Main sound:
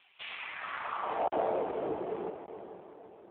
pump